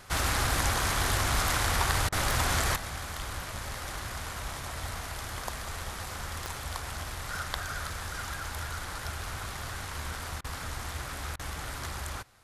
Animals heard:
American Crow